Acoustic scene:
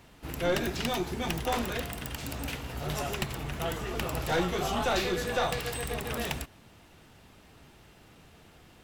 crowded indoor